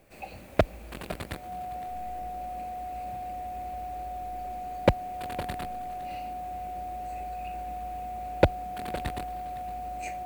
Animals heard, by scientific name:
Poecilimon antalyaensis